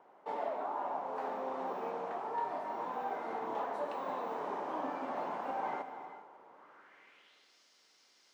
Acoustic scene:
cafe